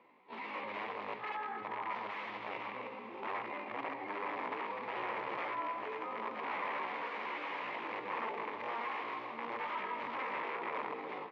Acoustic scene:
cafe